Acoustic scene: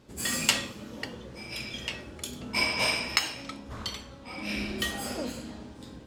restaurant